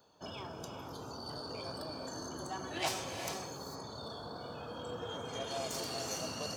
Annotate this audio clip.
personas esquina club comercio SIBGA
Sonido de conversacion, registrado en el Parque Santander, Cl. 36 #191, Bucaramanga, Santander. Registro realizado como ejercicio dentro del proyecto SIAS de la Universidad Antonio Nariño.
conversation